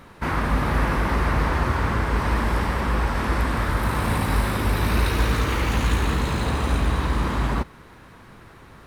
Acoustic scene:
street